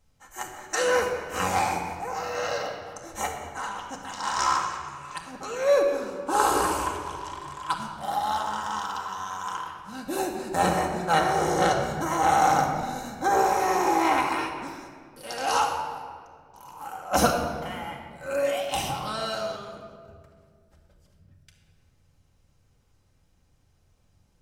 Male screaming very close to the mic
Own personal scream I did for my movie Rain Machine
It's magical to add secretly your own voice to an actor
crazy, falling, pain, yell